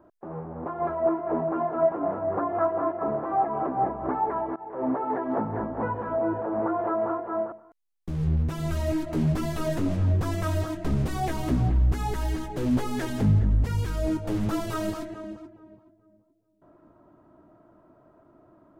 I just took one of Keygenerator's sounds and messed around with the effects.
The first one is the original.